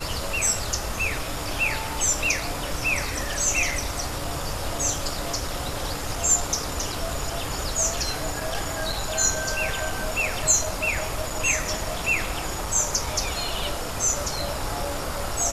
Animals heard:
Black-backed Puffback